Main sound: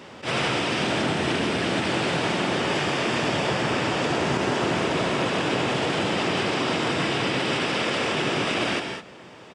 waves